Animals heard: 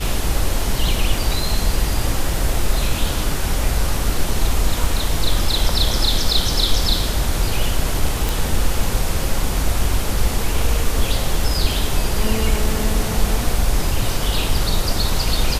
Ovenbird, Red-eyed Vireo